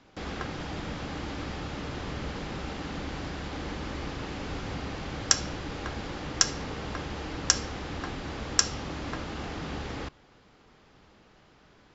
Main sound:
valve